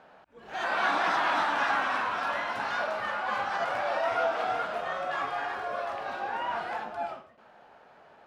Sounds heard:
laughter, human voice